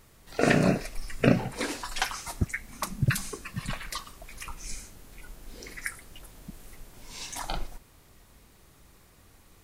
| - Description - |
Group of pigs making noises in their pen, recorded in a rural area.